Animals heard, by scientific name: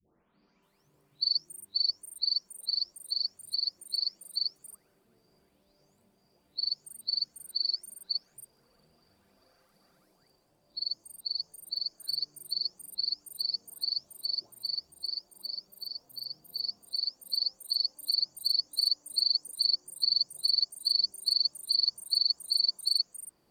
Gryllus bimaculatus